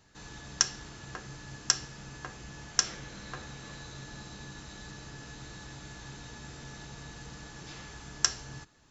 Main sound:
valve